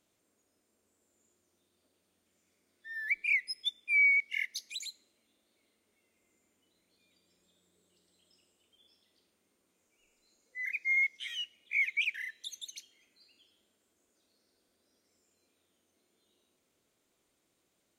blackbird in blackforest
Blackbird singing at a distance of 8 meters at dusk in a forest near Baiersbronn, Black Forest, southern Germany. Very clean recording nearly without any background noise. Vivanco EM35 on parabolic dish with preamp into Marantz PMD 671.
schwarzwald, forest, merle-noire, birdsong, turdus-merula, bird, blackbird, spring